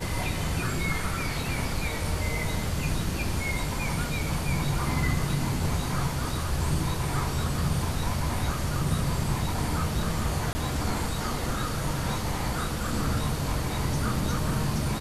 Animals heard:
Colombian Chachalaca, Yellow-backed Oriole